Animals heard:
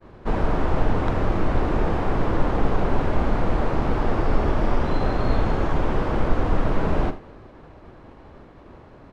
Black-throated Green Warbler